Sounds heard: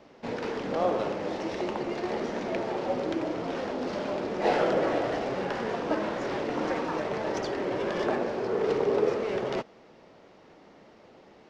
conversation, speech, human voice